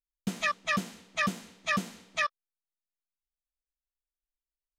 Sincopa alta (e1)
rhythm, Sincopa, percussion-loop